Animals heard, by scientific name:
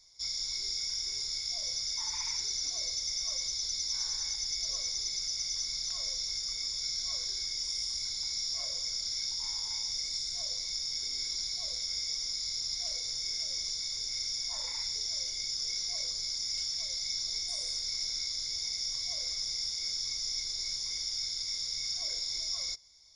Boana albopunctata, Physalaemus cuvieri